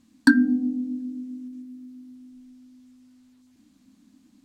pinger 3 coconut piano
bing, blue, blush, boom, dare, death, move, now, piano, tong